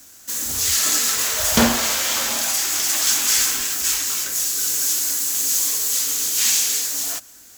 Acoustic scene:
restroom